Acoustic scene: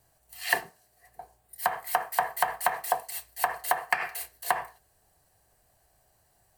kitchen